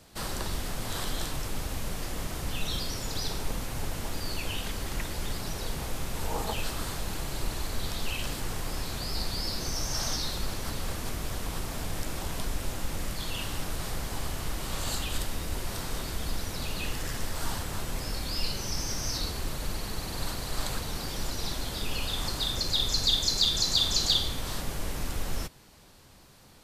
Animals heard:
Magnolia Warbler, Northern Parula, Ovenbird, Pine Warbler, Red-eyed Vireo